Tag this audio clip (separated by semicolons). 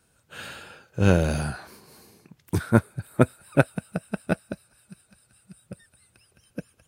Guffaw; Giggle; Laughing; Snicker